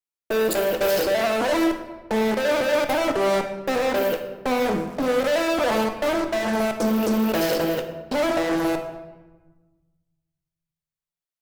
Vocal Chops, Female Dry
The same chops that I posted forever ago, except without the reverb. I left the autotune because it's integral to the sound I'm going for (and the original was sung in a totally different key, haha.) doesn't contain harmony this time.
chops, pitched, voice, dry, vox, woman, sample, autotune, vocal, chop, melody, English, 115-bpm, female